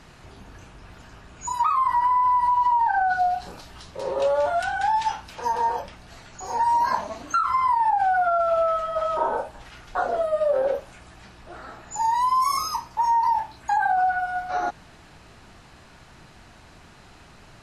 4Dogs Howl
This is a digital field recording of my four dogs crying and howling. I used an Olympus Digital Voice Recorder VN-6200PC
bulldog, howl, poodle, whine